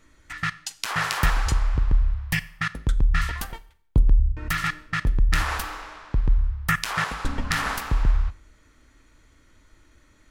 TechOddLoop4 LC 110bpm
Odd Techno Loop
loop, odd, techno